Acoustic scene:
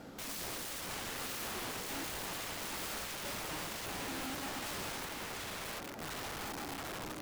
cafe